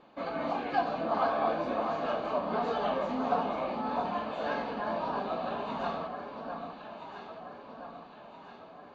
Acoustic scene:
crowded indoor